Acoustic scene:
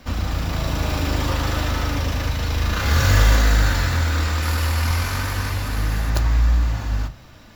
street